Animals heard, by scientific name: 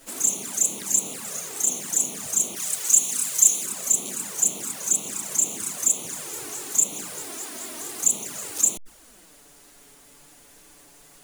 Poecilimon thoracicus